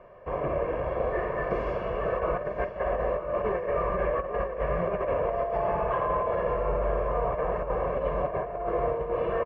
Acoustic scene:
subway station